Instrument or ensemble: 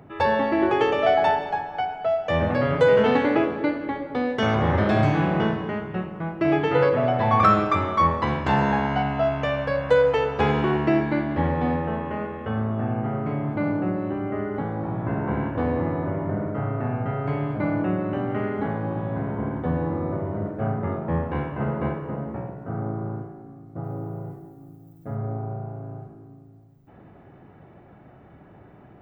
solo piano